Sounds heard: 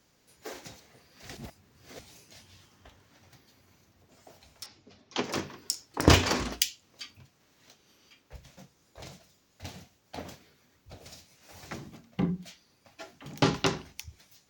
footsteps, wardrobe drawer open close, window open close